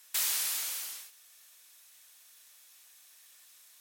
Various drum and percussion sounds made only out of brown, pink and white noise and a few effects in Audacity.
noise, splash, hit, drum, cymbal, drums, minimal, static, percussion, kit, crash, multisample